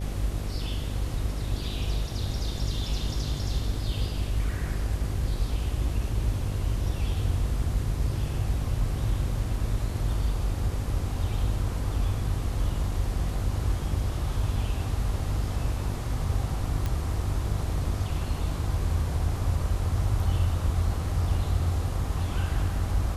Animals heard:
Ovenbird, Red-bellied Woodpecker, Red-eyed Vireo